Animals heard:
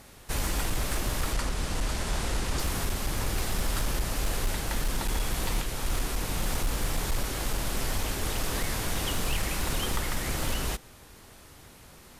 Black-headed Grosbeak